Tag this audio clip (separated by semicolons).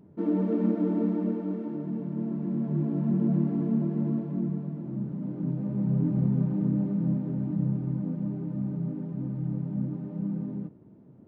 atmosphere; digital; warm; ambient; sound-design; loop; synthesizer; quiet